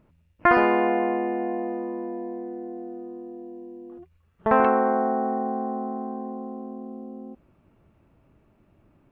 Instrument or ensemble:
electric guitar